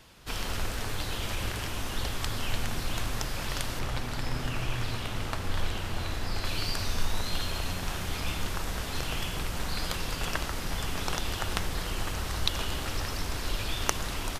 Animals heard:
Black-throated Blue Warbler, Eastern Wood pewee, Red-eyed Vireo